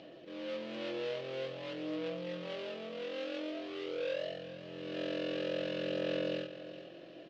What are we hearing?
Retro Random Sound 05
Futuristic engine starting up.
Thank you for the effort.
cool, computer, sample, original, retro, 8bit, school, sound, effect, tune, game, old